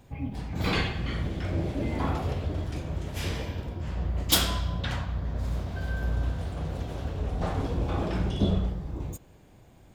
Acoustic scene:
elevator